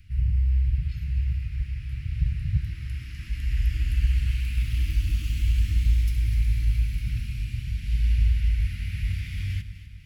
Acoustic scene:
street